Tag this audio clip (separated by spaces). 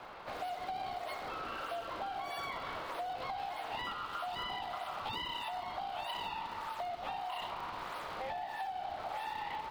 ambiance ambience ambient atmosphere bird bird-lake birds bird-sea birdsong crane crane-dance cranes field-recording flying general-noise nature Sounds soundscape spring wings